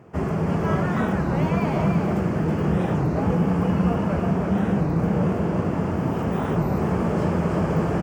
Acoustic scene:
subway station